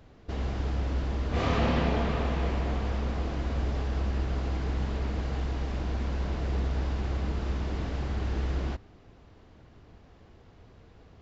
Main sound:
fan